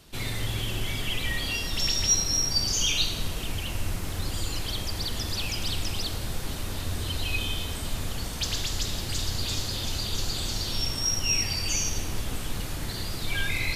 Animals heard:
Black-throated Green Warbler, Eastern Wood pewee, Ovenbird, Red-eyed Vireo, Veery, Wood Thrush